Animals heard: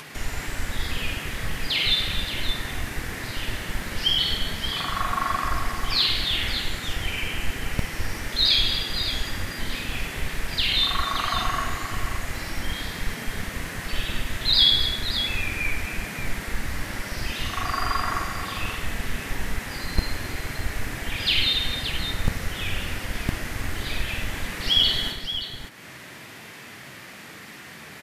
Black-throated Blue Warbler, Black-throated Green Warbler, Blue-headed Vireo, Hairy Woodpecker, Red-eyed Vireo, Unknown